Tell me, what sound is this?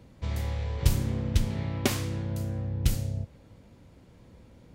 Worthless Scavenger
Guitar, bass & Drums